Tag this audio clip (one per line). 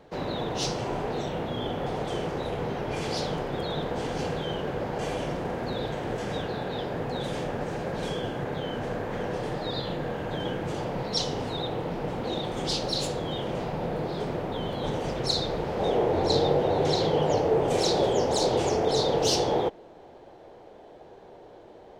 background
spring
suburban
suburb
soundscape
Pretoria
outside
city
birds
ambient
cars